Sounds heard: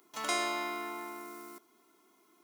acoustic guitar, strum, guitar, plucked string instrument, musical instrument, music